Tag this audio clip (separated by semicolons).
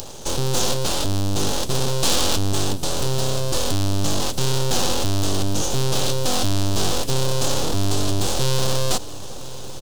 Major; Nova; Bossa; 90bpm; SS; C; EMG; Guitar; 89; 9